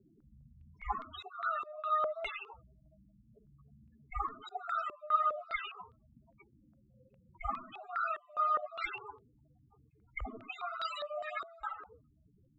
Kamera, moottoroitu, valokuvakamera / Photo camera, motorized, analog, film load up, automatic wind, single shots, shutter, rewind, a close sound, interior (Mamiya 645)
Filmin lataus, automaattinen kelaus, laukauksia, suljin, kelaus takaisin. Lähiääni. Sisä. (Mamiya 645).
Paikka/Place: Suomi / Finland / Vihti
Aika/Date: 11.06.1981